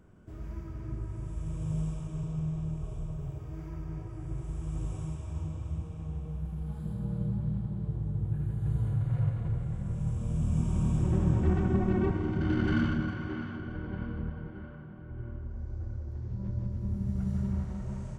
North Shaman Ambiance
North Shaman - Sound Design
SFX conversion Edited: Adobe + FXs + Mastered
Music
Free, Movie, Amb, Sound, Shaman, Dramatic, Voice, Cave, Public, North, Soundscape, Ambience, Atmosphere